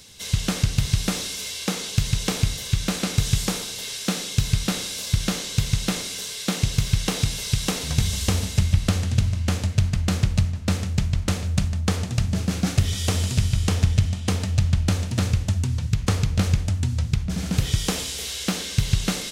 PUNK RocK Drums 200 bpm made in Garageband By Troy L. Hanson
track, backing